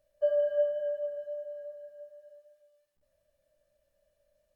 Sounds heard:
bell